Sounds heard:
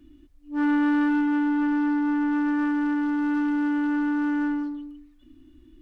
wind instrument and woodwind instrument, musical instrument, music